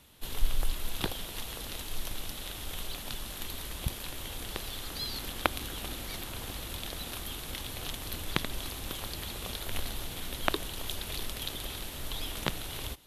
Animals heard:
Hawaii Amakihi